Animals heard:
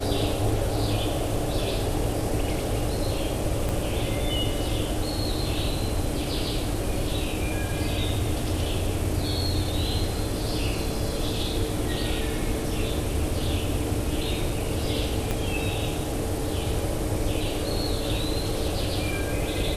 Eastern Wood-Pewee, Red-eyed Vireo, Wood Thrush